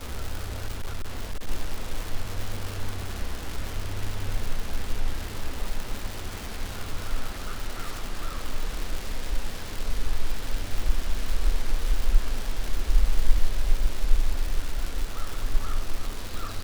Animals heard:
American Crow, Ovenbird